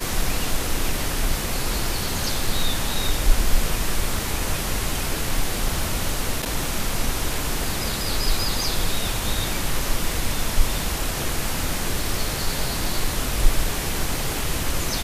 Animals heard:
Mountain Chickadee, Yellow-rumped Warbler